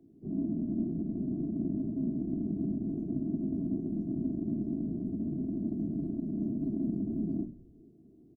Underwater White Noise
That muffled sound you get when you're underwater
underwater, atmosphere, white-noise, ambiance, atmospheric, ambient, submerged, general-noise, soundscape